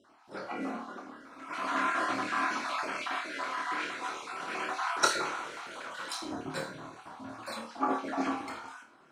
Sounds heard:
toilet flush, domestic sounds and home sounds